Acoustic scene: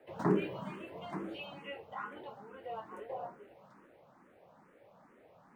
elevator